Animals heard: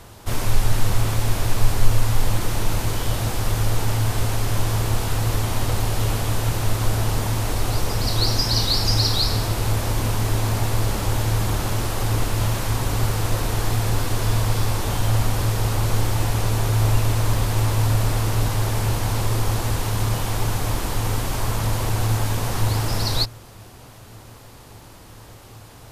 Common Yellowthroat